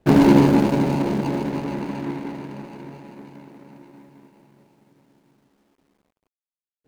ae distGuitarStab
Recorded with lousy microphones, and added lots of reverb.
guitar, stereo, crunch, stab, reverb, distortion